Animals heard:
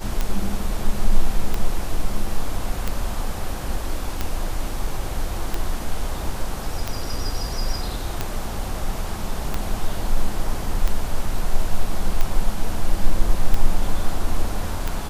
Blue-headed Vireo, Yellow-rumped Warbler